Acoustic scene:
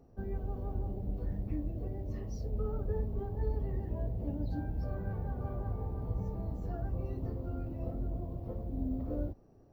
car